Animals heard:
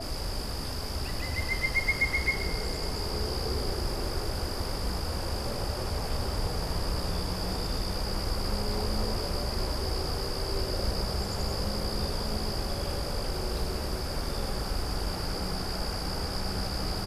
Pileated Woodpecker